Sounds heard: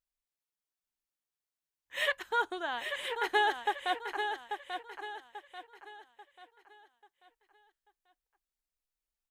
chuckle and chortle, laughter, human voice